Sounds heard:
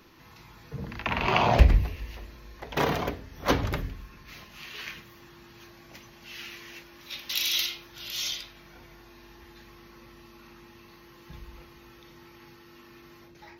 running water, window open close